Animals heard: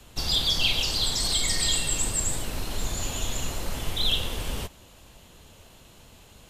Black-and-white Warbler, Black-capped Chickadee, Ovenbird, Red-eyed Vireo, Wood Thrush